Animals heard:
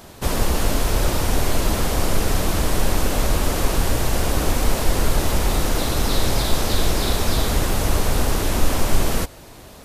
Ovenbird